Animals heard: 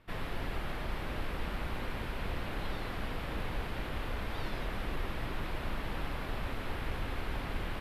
Hawaii Amakihi